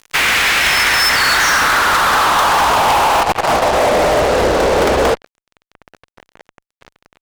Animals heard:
Black-throated Green Warbler